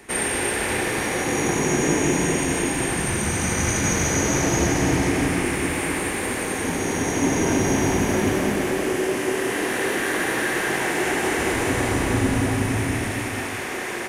Made this by shaking some coins, spinning some coins and taking advantage of a squeaky door on my desk. Processed through paulstretch. The result turned out pretty interesting so I figured i would upload it here.